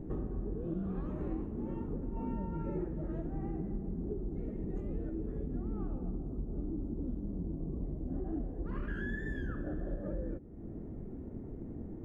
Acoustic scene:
park